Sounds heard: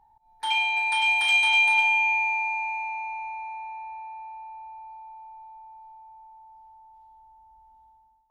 bell, doorbell, door, domestic sounds and home sounds, alarm